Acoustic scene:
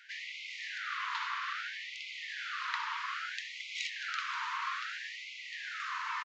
residential area